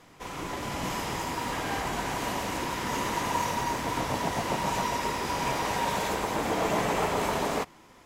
Metro passes 090407T2145
The Metro passes going from Gubbängen to Tallkrogen. The recording was made 7 April 2009 at 21:45 with a Zoom H2.
metro, stockholm, train